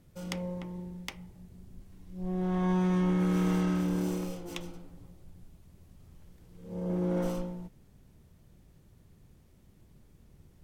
Close-mic of a medium size squeaky metal gate outdoors.
Earthworks TC25 > Marantz PMD661